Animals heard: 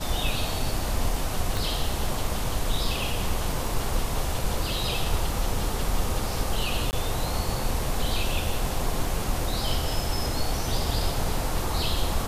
Black-throated Green Warbler, Eastern Wood pewee, Red-eyed Vireo